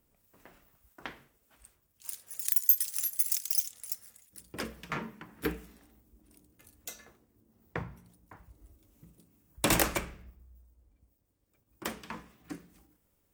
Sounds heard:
door open close, footsteps, keychain, light switch